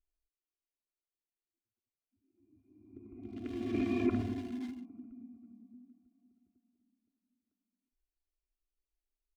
Low pitched and reversed
threatening wood sounds with a lot of reverb added.